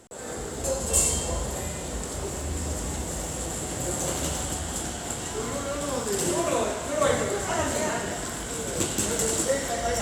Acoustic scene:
subway station